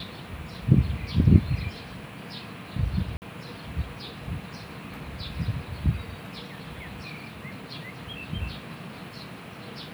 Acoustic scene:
park